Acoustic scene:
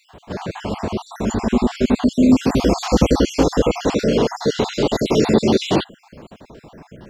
street